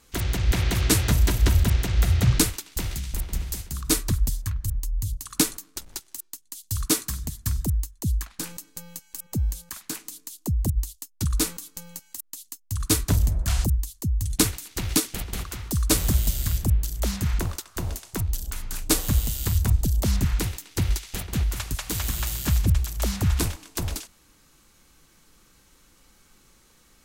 Cloudlab-200t-V1.2 for Reaktor-6 is a software emulation of the Buchla-200-and-200e-modular-system.